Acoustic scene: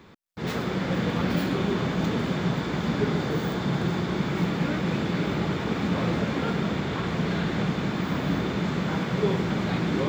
subway station